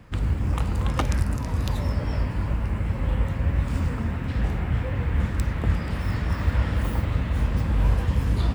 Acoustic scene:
residential area